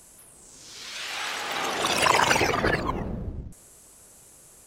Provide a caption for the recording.
And then some other effects applied.